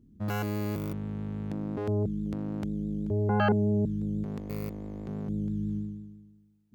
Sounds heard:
keyboard (musical), musical instrument, music